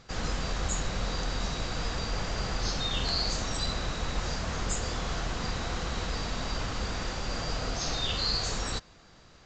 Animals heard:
Orange-billed Nightingale-Thrush, Rufous-capped Warbler